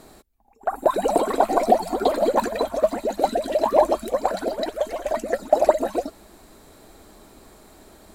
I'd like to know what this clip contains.
Bubble Long Sequence
Heavy bubble sequence deep in water with air can
Air, Bubbles, Long